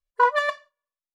Horn Toy (Claun like sound) 3
Simple recording of a toy horn. I believe that I recorded it with tascam dr-05. I don't remember exactly, if I'm right, that was long time ago.
No additional editing or processing.